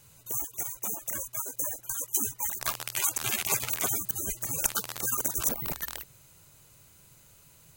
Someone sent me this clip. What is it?
vtech circuit bend040
Produce by overdriving, short circuiting, bending and just messing up a v-tech speak and spell typed unit. Very fun easy to mangle with some really interesting results.
speak-and-spell, digital, noise, circuit-bending, micro, broken-toy, music